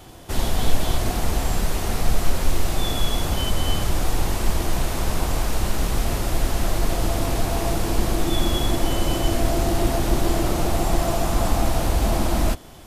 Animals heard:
Black-capped Chickadee